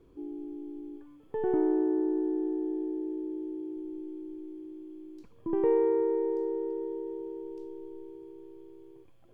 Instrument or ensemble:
electric guitar